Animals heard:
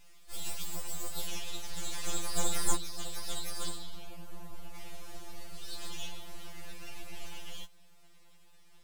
Black-and-white Warbler, Ovenbird, Red-eyed Vireo, Wood Thrush